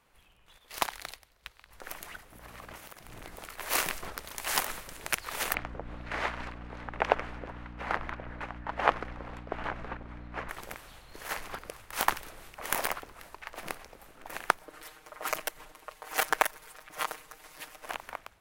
Raw audio of footsteps in twigs, bracken and other dry foliage when straying off of a footpath. The recorder was pointed at my feet, about 1 meter away.
An example of how you might credit is by putting this in the description/credits:
The sound was recorded using a "Zoom H6 (MS) recorder" on 16th February 2018.